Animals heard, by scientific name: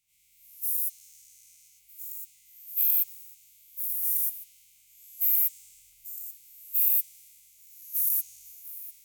Poecilimon affinis